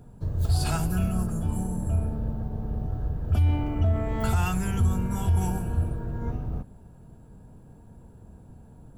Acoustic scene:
car